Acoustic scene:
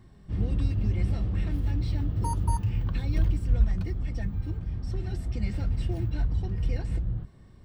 car